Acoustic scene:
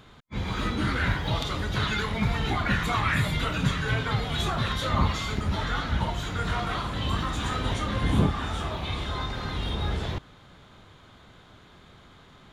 street